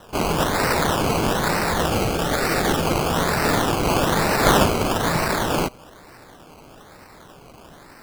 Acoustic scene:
restroom